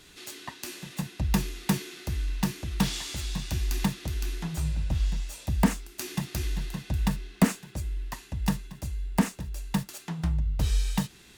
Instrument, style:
drum kit, neworleans